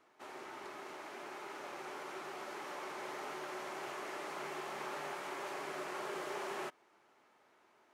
FX - cisterna abastecimiento
tank, water